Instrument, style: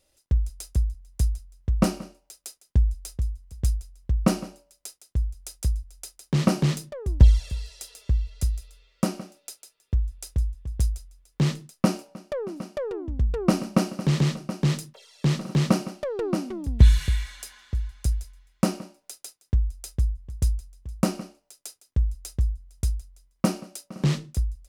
drum kit, hiphop